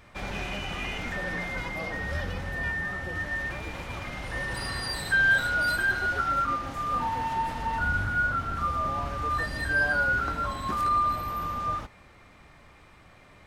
Sounds of Labrang town in China (cars, vehicles)
china, chinese, field-recording, labrang, people, street, town, traffic, vehicle